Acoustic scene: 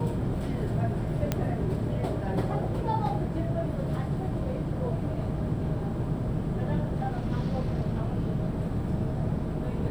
subway